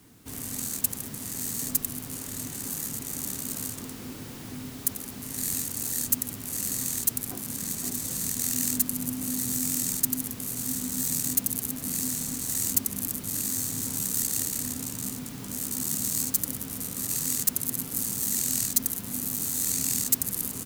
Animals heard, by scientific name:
Chorthippus albomarginatus